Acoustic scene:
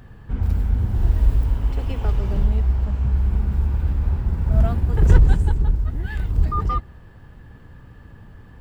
car